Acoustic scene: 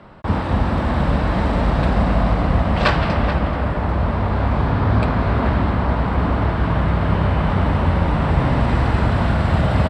street